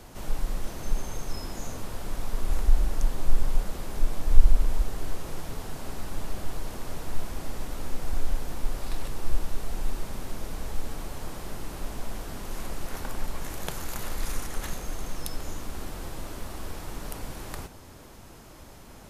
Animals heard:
Black-throated Green Warbler